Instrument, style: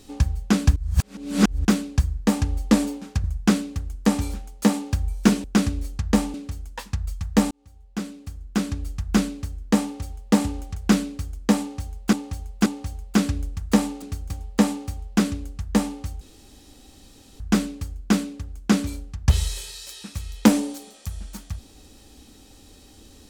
drum kit, rock